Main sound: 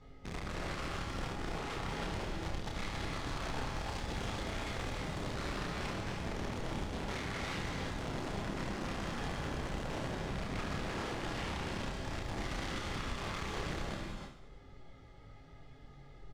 mosquito